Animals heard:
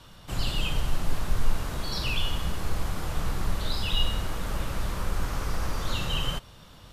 Black-and-white Warbler, Hermit Thrush, Northern Parula, Red-eyed Vireo